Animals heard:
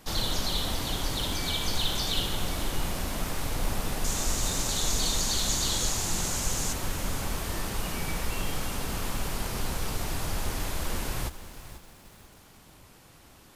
Hermit Thrush, Ovenbird